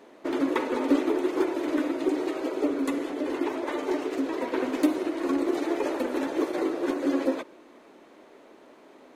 A creepy violin sound, loopable.